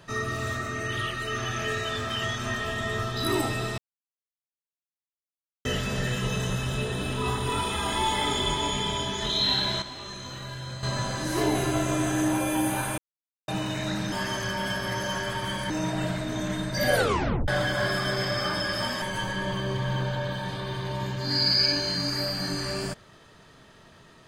Myst Jungle Tribal Dark Thriller Vocal Atmo Woman Men Animals Birds Drone Cinematic Surround